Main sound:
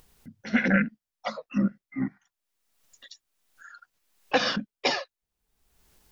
cough